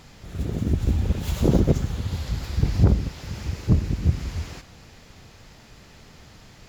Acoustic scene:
street